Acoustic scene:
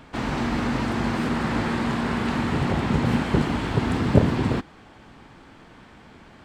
street